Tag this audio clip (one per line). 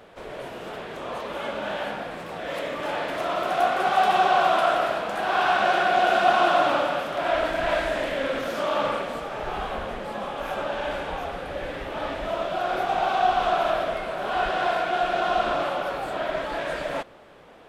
Cheer
Southampton-FC
Boo
Large-Crowd
Football-Crowd
Football
Stadium